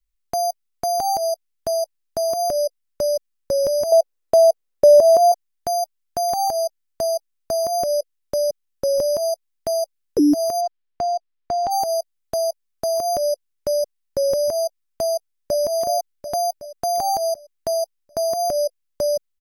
Bitcrushed Melody Dry
This is the original melody I made with FL Studio With 3 osc.
90 BPM.
32 bars long.
Injoy.
Sine-wave, Melody, Bitcrushed